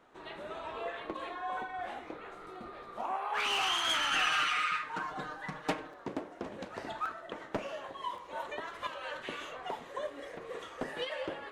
Haunted House Tour
A high quality stereo wave file recording of walking through a high end Haunted House with guests that REALLY scream! It was recorded using a Sony MD Recorder with a Sony ECM-MS907 Digital Microphone. This is a complete walkthough and is almost 10 min long! Girls have high pitched screams when jumped at. One of my favorite recordings!
fright, halloween, haunted, house, scary, scream, tour, walkthrough